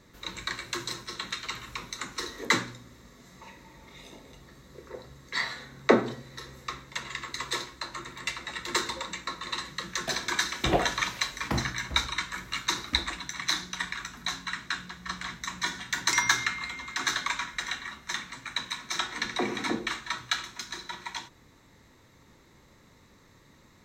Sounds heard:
cutlery dishes, keyboard typing, phone ringing